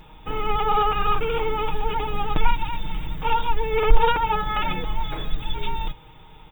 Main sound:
mosquito